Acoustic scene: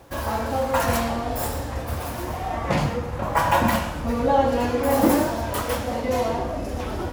restaurant